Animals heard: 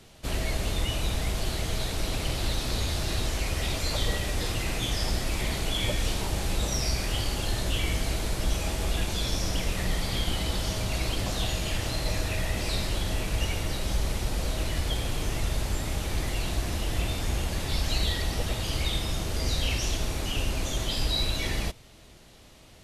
Gray Catbird